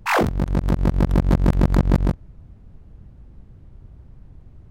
An 8 bit sound for a lifebar (or any other bar) fillage action
chiptune, 8bit, fill, arcade, lifebar, wave, retro, 8, 8-bit, chip, bit